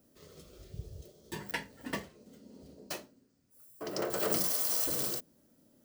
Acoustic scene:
kitchen